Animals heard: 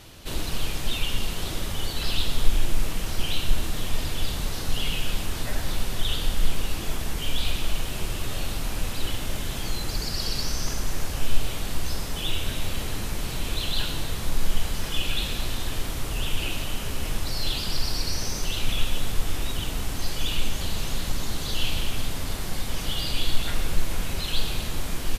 Black-and-white Warbler, Black-throated Blue Warbler, Ovenbird, Red-eyed Vireo